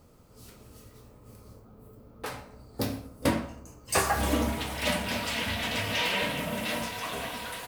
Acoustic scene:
restroom